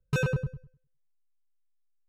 A notification sound, or something being hit.
Created using SFXR.